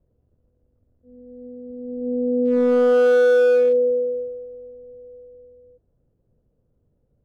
Feedback recorded from an amp with a guitar. Makes an eerie hum and can be taken strangely out of context. One of several different recordings.
amp, guitar, noise, feedback, tone, hum